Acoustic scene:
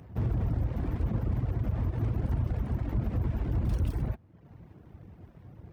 car